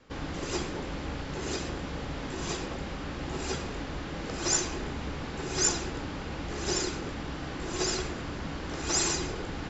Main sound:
slide rail